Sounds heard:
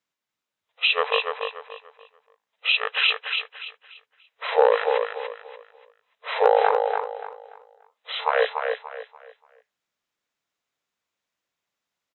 speech synthesizer, speech, human voice